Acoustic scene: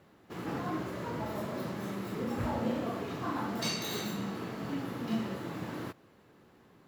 crowded indoor